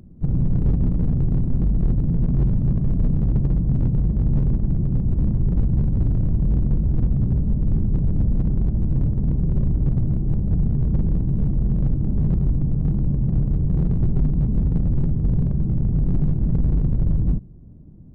Rocket Thrust effect
Heavy Rumble of a rocket thrust
burn, cinematic, Rocket, space